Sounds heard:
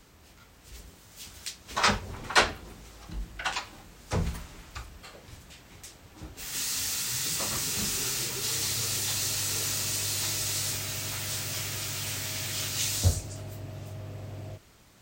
door open close, footsteps, running water